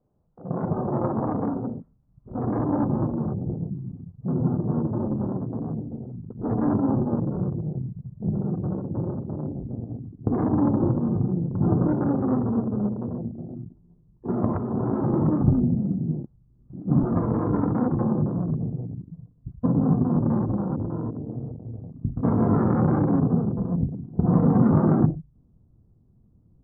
Foley that sounds like a roar.
Suspense, Foley, Roar